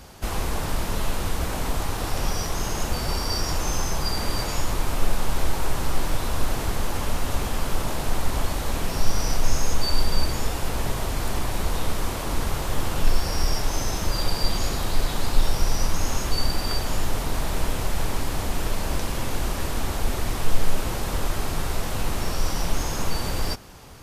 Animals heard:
Black-throated Green Warbler, Ovenbird